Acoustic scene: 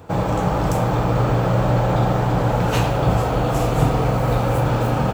elevator